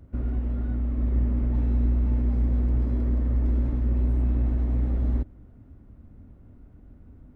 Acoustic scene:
car